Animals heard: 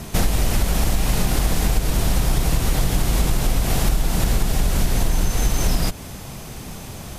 Black-throated Green Warbler